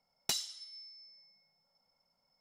Sword Clash (9)
This sound was recorded with an iPod touch (5th gen)
The sound you hear is actually just a couple of large kitchen spatulas clashing together
clash, clashing, metallic, clang, stainless, slash, clanging, knife, ting, ding, struck, swords, clank, ping, sword, Ipod, strike, slashing, hit, steel, ringing, metal, ring, impact, metal-on-metal